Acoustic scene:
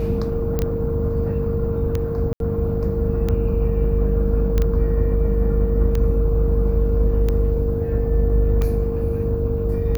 bus